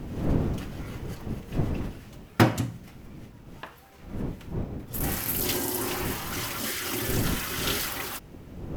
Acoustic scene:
kitchen